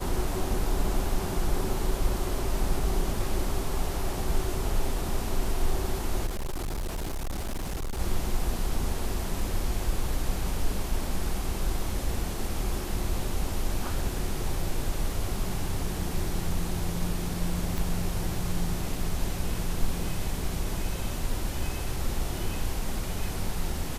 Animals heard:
Red-breasted Nuthatch